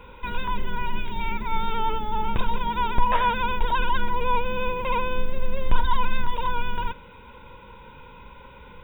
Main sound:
mosquito